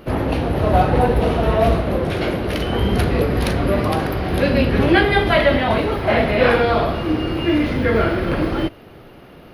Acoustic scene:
subway station